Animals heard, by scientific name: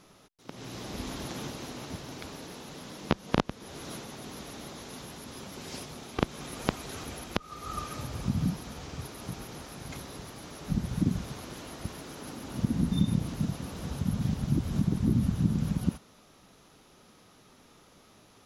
Tettigonia viridissima